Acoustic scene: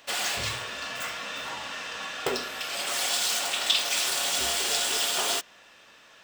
restroom